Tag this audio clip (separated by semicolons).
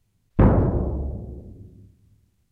bass; drum; kick